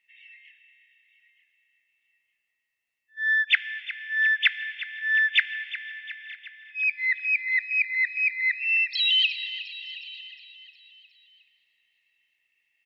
Krucifix Productions birds chirping in the unknown
birds chirping sound effect
birds, chirp, chirping, forest, nature, trees